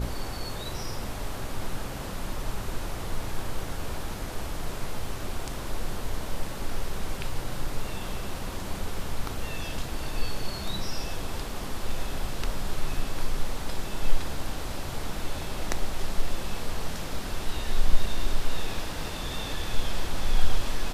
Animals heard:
Black-throated Green Warbler, Blue Jay